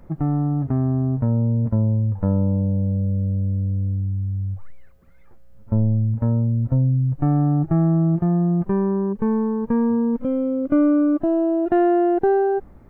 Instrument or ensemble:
electric guitar